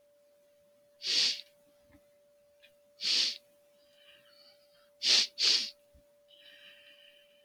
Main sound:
sniff